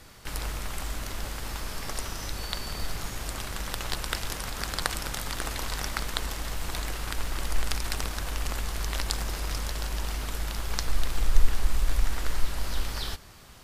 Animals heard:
Black-throated Green Warbler, Ovenbird